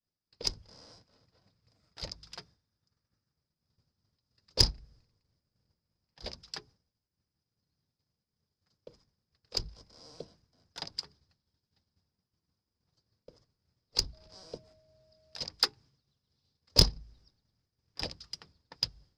Clip featuring a Mercedes-Benz 190E-16V trunk being opened and closed. Recorded with a Rode NTG2 outside the door by about 1 foot.
benz, car, door, dynamometer, dyno, engine, mercedes, slam, vehicle, vroom